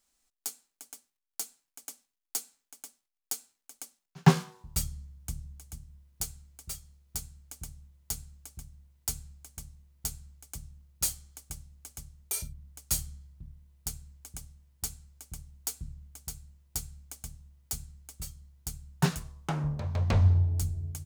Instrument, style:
drum kit, jazz